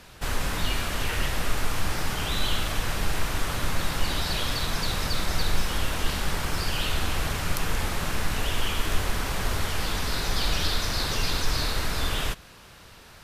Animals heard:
Ovenbird, Red-eyed Vireo